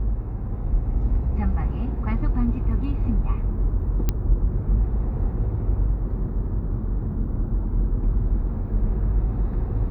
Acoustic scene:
car